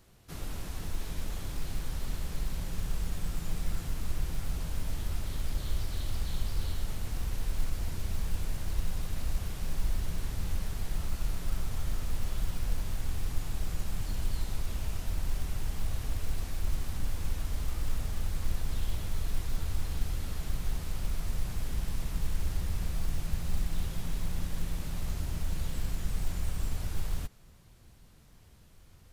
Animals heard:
Blackburnian Warbler, Ovenbird